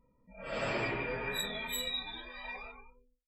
Guitar slide breathing